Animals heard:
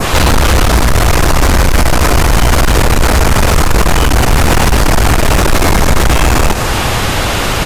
Golden-crowned Kinglet, Wood Thrush